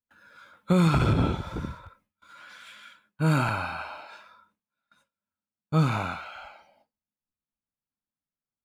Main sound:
sigh